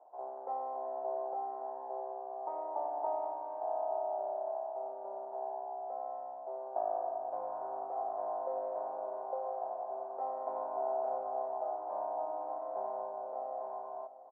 Created from sampled piano notes in music production software.